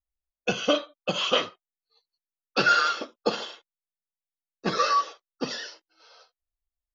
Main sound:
cough